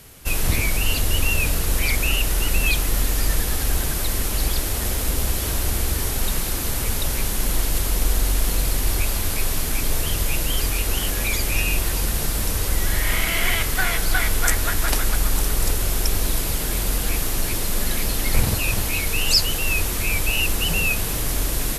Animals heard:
Erckel's Francolin, Hawaii Amakihi, Red-billed Leiothrix